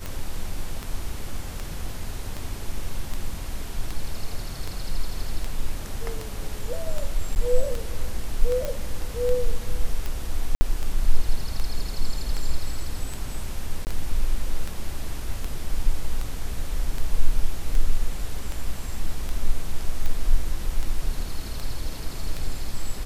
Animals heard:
Dark-eyed Junco, Golden-crowned Kinglet, Mourning Dove